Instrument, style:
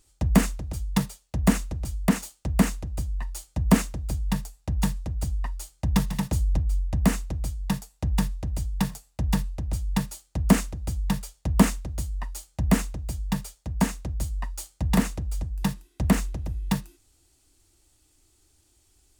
drum kit, rock